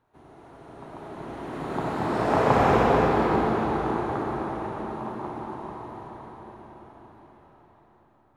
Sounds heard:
car passing by, engine, car, motor vehicle (road), vehicle